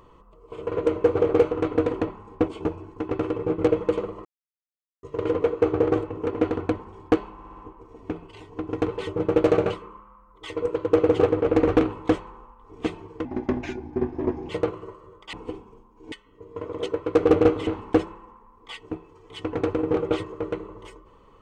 contact mic on satellite dish03
Contact mic on a satellite dish, rubbing a piece of scrap metal against it.
clack, clacking, contact-mic, metal, metallic, piezo, scrape, scraping